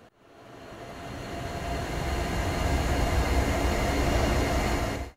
STECZYCKI Ronan 2016 2017 Gust
I recorded the sound of a breeze, and began by added a fade-in. I then tried to amplified the sound without it being to loud, added a reverberation effect and lowered the speed a little. I cut the end of it and repeat it to extend the effect. I tried to make it sound like what was a simple breeze is in fact a wind gust.
Typologie : X
Morphologie : son tonique
Timbre harmonique: terne
Grain: rugueux
Allure: non
Dynamique: violente mais graduelle
Profil mélodique: glissantes
wind, breeze, gust, blow